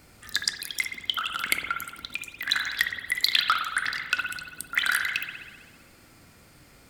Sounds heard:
raindrop, rain, water